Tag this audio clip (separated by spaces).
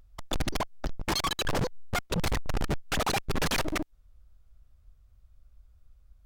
murderbreak core coleco glitch circuit-bent just-plain-mental bending rythmic-distortion experimental